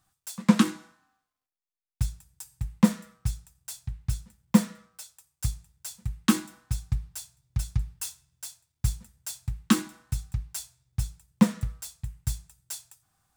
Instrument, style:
drum kit, hiphop